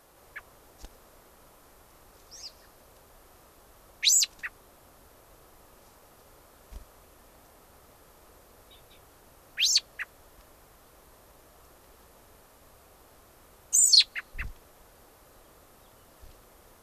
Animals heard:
American Robin